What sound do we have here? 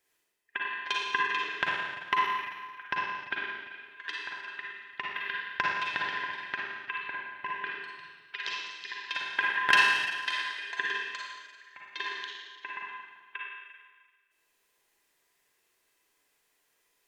Rain flower bowl [Processed]
Recorded with a Hydrophone and a MixPre-6.
Heavily denoised in RX.
hydrophone, rain, recording